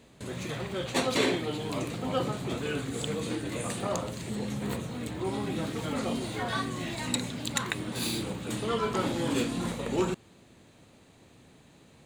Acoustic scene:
crowded indoor